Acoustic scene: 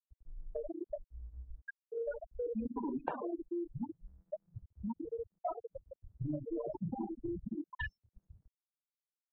cafe